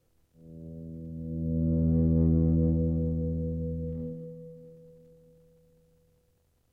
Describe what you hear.
Feedback recorded from an amp with a guitar. Makes an eerie hum and can be taken strangely out of context. One of several different recordings.